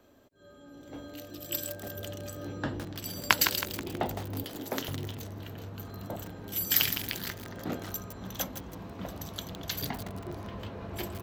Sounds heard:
footsteps, keychain, phone ringing